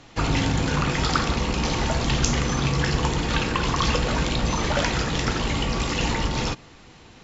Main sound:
pump